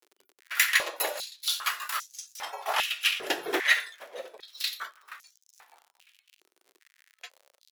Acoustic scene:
kitchen